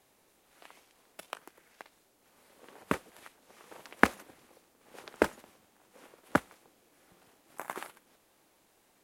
I recorded sound of trying to break an ice on the pond in the forest.